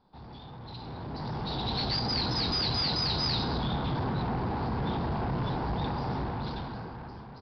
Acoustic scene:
park